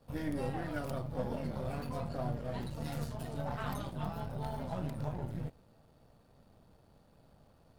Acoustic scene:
restaurant